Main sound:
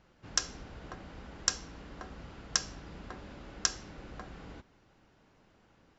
valve